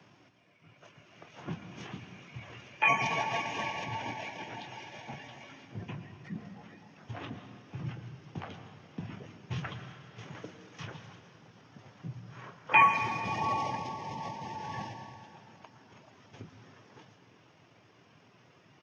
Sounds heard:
footsteps, phone ringing, running water